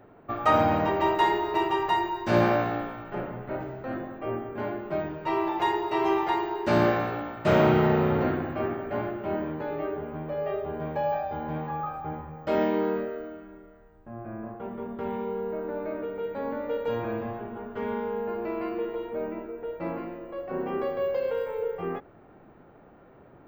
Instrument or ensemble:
solo piano